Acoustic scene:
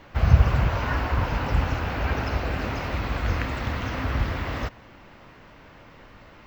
park